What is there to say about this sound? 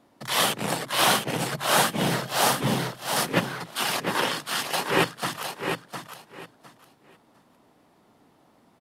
Icy car
Removing ice from a car. Recorded with a Zoom H1.
ice, snow, field-recording, car, frost, winter